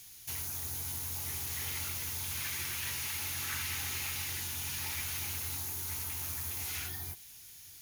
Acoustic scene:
restroom